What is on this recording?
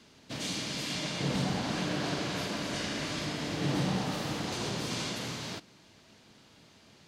Noises from a factory recorded from outside. The factory shapes metal parts with a punching press. You hear the punches as well as machine noises and metal parts being moved.
Recorded with a Samsung SIII phone, multiband compressed and equalized afterwards.